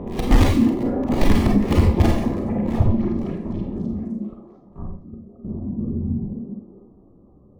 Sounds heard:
thunder, thunderstorm